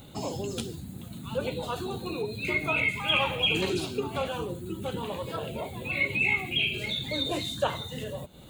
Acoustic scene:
park